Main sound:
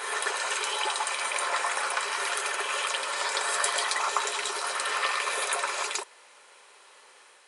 stream or river